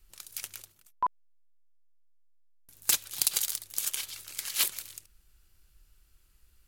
Peeling Onion
pack, catering, mcdonalds, stereo, ambience, food, fast, restraunt, field-recording